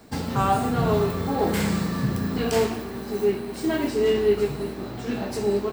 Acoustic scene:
cafe